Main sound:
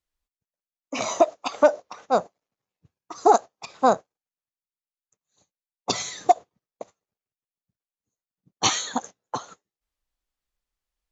cough